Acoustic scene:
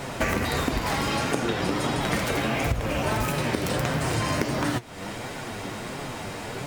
subway station